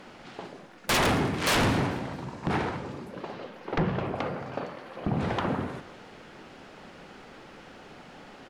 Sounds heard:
fireworks, explosion